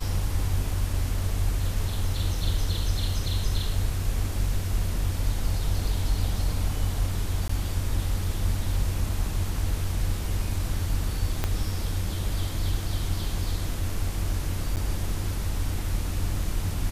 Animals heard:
Black-throated Green Warbler, Ovenbird